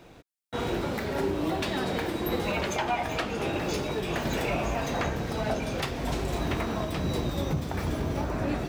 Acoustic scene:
subway station